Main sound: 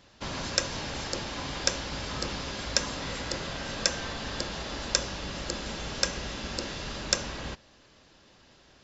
valve